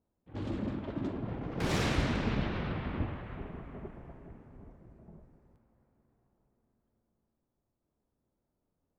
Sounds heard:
thunder, thunderstorm